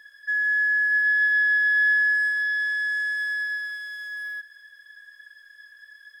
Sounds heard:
wind instrument and woodwind instrument, musical instrument, music